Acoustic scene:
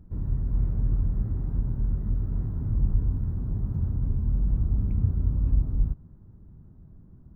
car